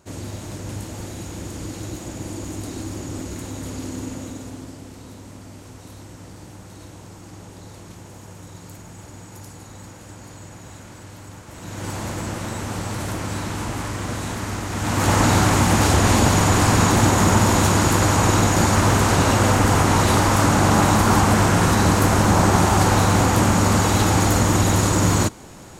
Recorded outside my window with my new Zoom IQ7 with IPhone SE2020. Bells of the Benedictine Abbey a few blocks away ring, then bells from another church join in. A few seconds after they stop you can hear some sort of mobile machinery approaching in the distance, and cars going by in the distance.
Atchison, bells, bird, blue-jay, church-bells, field-recording, small-town